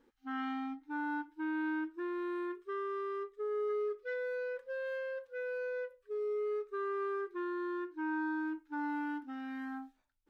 Clarinet - C natural minor - bad-tempo-staccato
Part of the Good-sounds dataset of monophonic instrumental sounds.
instrument::clarinet
note::C
good-sounds-id::7716
mode::natural minor
Intentionally played as an example of bad-tempo-staccato
clarinet, Cnatural, good-sounds, minor, neumann-U87, scale